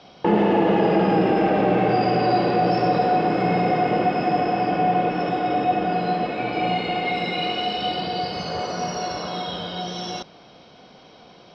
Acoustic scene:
subway station